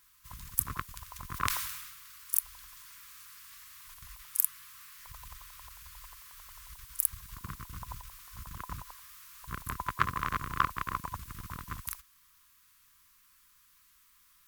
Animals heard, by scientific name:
Parasteropleurus martorellii